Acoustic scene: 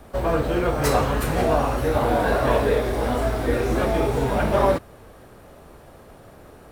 cafe